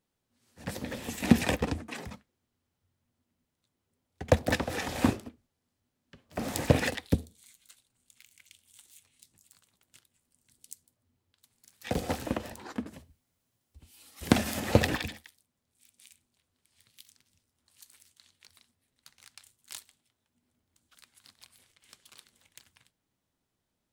Pulling object (cord-cable) from a cardboard box
Pulling object (extension cord/cable) from a cardboard box, then handling the cord, a bit.
box, cardboard, cord, handling, pulling